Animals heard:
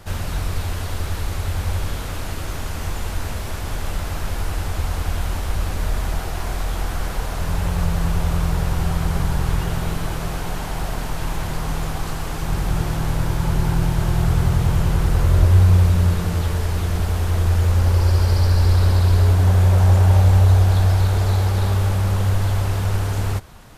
Ovenbird, Pine Warbler